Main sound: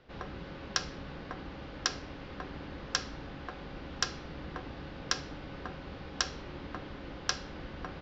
valve